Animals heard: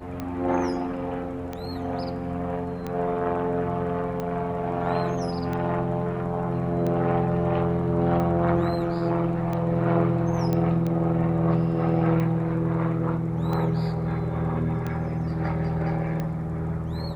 Black-capped Chickadee, Eastern Phoebe, Red-winged Blackbird